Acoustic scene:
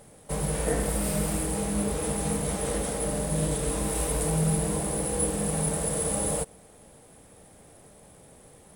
elevator